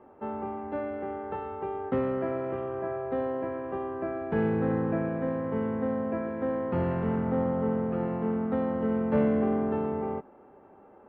free music for projects - made with vst instruments
strings, trailer, sample, instrumental, radio, background, chord, guitar, clean, send, interlude, stereo, podcast, radioplay, movie, broadcast, instrument, music, pattern, jingle, acoustic, mix, piano, nylon-guitar, intro, loop, sound, melody